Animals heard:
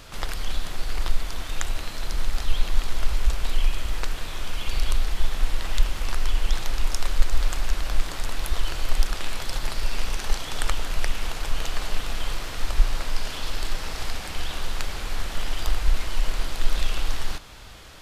Eastern Wood pewee, Red-eyed Vireo